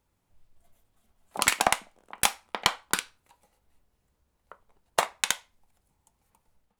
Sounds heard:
crushing